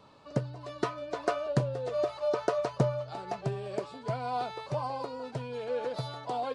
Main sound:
violin